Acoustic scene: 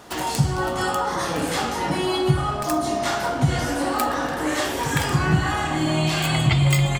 cafe